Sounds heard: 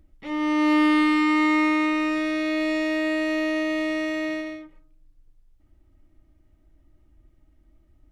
bowed string instrument, musical instrument, music